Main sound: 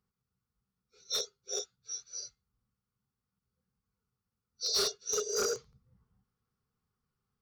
sniff